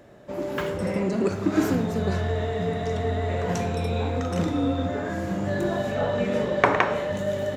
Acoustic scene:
restaurant